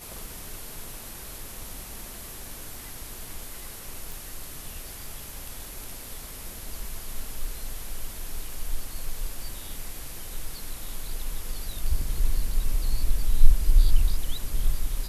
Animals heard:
Eurasian Skylark